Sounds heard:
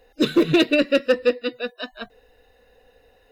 laughter, human voice